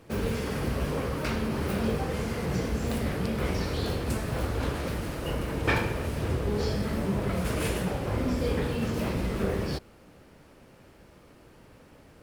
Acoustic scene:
subway station